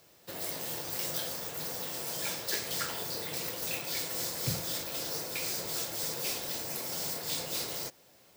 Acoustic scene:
restroom